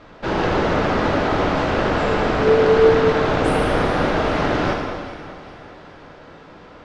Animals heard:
White-eared Ground-Sparrow